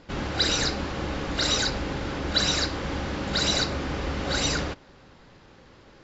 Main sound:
slide rail